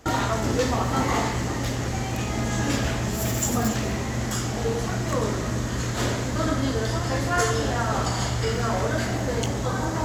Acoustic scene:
restaurant